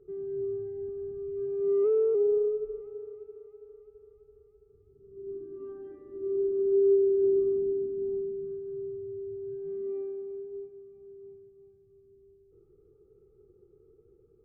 signalsounds for dark scary sound design
ambiance, signals, sound-design, synth